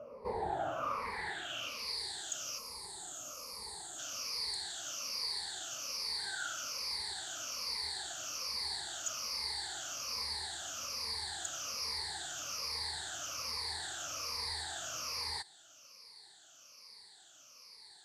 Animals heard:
American Crow